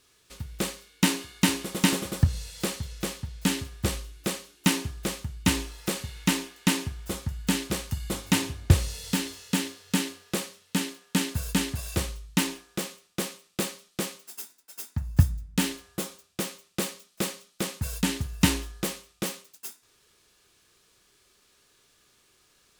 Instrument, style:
drum kit, soul